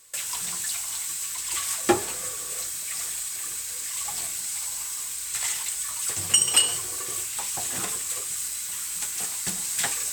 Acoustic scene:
kitchen